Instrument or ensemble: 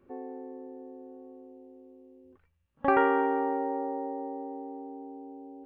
electric guitar